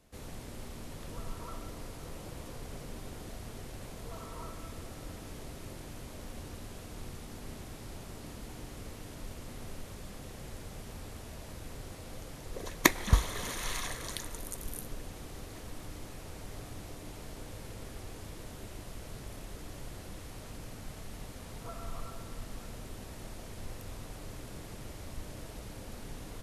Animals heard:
Canada Goose